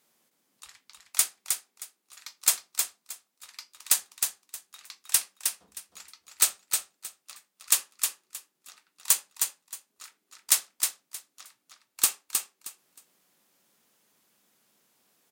Recording of a 9mm pistols mechanics using a Sony PCM m-10.